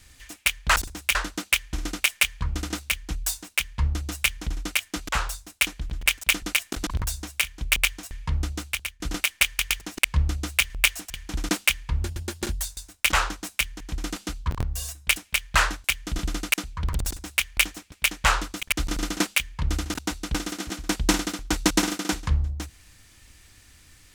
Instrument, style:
drum kit, latin